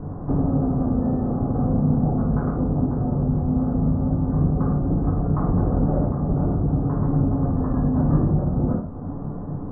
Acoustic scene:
bus